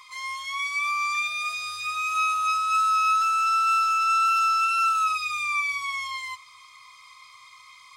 ALARME WAR
Real War Siren recording in side an container use mic shure K2 and audio interface M-audio.